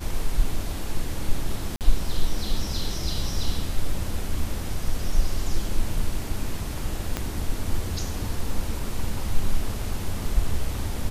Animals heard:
Chestnut-sided Warbler, Ovenbird, Red Squirrel